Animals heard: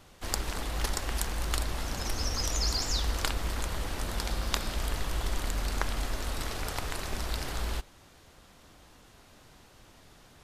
Chestnut-sided Warbler